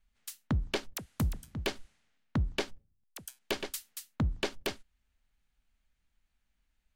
Electro Fab 001
Produced for music as main beat.
drum, loops, industrial, electro